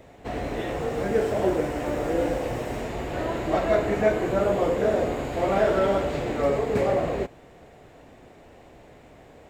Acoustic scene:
subway station